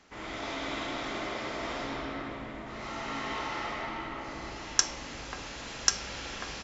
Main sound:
valve